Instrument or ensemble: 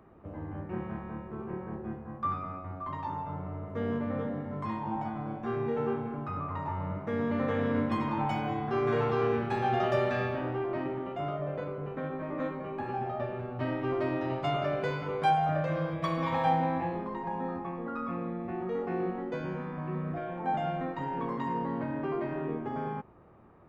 solo piano